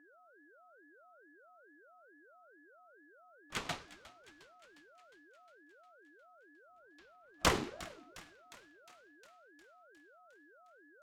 light wooden door opened & closed multiple times
km201(omni)> ULN-2